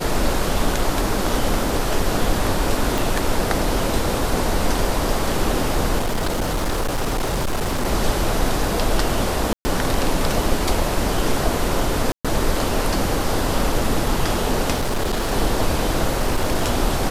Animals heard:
Ovenbird